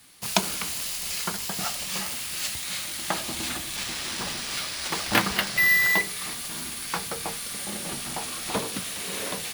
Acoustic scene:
kitchen